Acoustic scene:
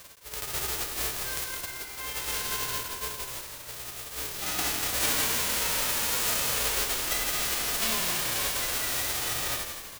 elevator